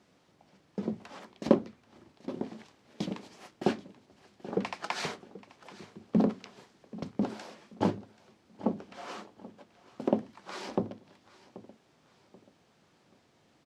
wood 14b lightshoes shuffle
Shuffling on a wooden floor: light shoes. Recorded with a ZOOM H2 in a basement of a house: a large wooden table placed on a carpet over concrete. Normalized with Audacity.
footsteps, step, steps, footstep